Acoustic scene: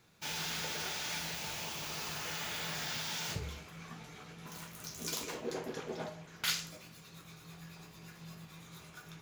restroom